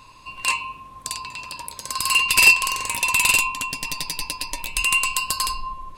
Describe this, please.
Metal drain sticks
Metal drain played with plastic stick
drain, plastick-stick, metal-drain